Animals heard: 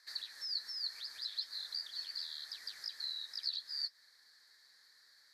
Eurasian Skylark